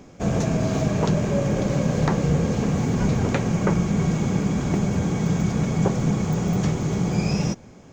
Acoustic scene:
subway